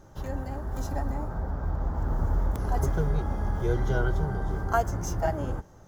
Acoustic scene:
car